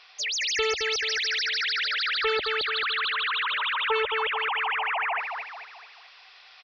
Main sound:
beep or bleep